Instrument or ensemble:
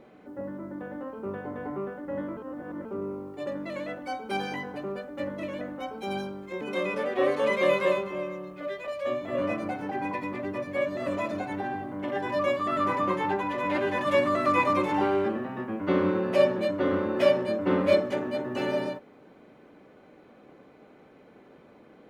accompanied violin